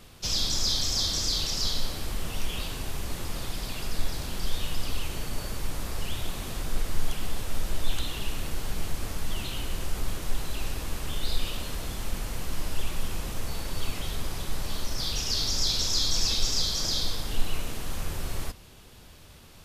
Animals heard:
Black-throated Green Warbler, Ovenbird, Red-eyed Vireo